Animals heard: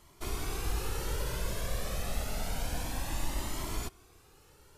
Golden-crowned Kinglet